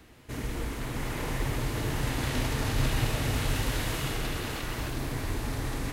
Morphagene Carwash Reel
Every carwash is a little noise show!
This recording was made with a Zoom H6 (Mid-Side capsule installed) and captures the sounds of an automated carwash in action. Jets of water, rotating brushes and blasts of hot air are all included in this Morphagene-formatted Reel.
Have fun, and happy patching!
carwash, field-recording, Morphagene